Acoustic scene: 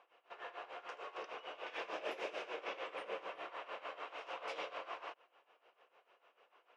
elevator